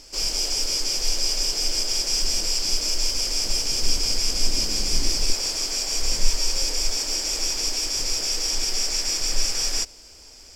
Grillen - viele Grillen, Tag
Ambience with lots of crickets at daytime
Recorded at Vulcano, Italy
day, ambience, field-recording, crickets